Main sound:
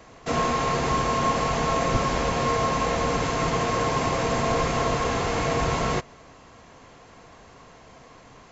fan